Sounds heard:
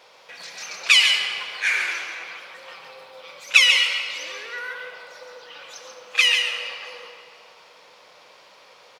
bird, wild animals, animal